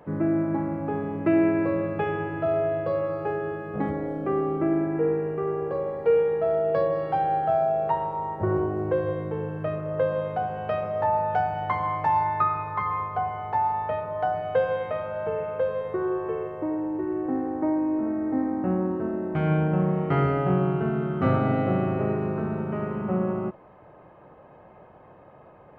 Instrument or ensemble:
solo piano